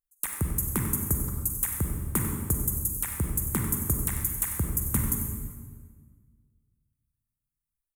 Wheaky 2 - 86BPM
A wheaky drum loop perfect for modern zouk music. Made with FL Studio (86 BPM).